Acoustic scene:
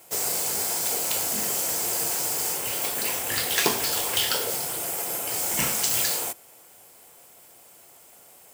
restroom